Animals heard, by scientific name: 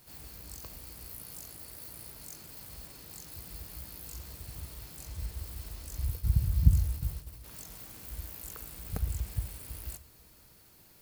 Gampsocleis glabra